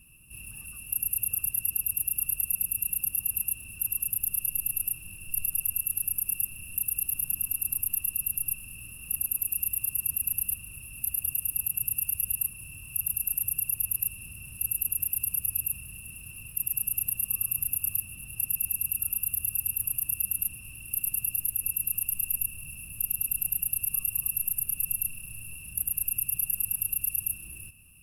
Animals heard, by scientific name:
Oecanthus pellucens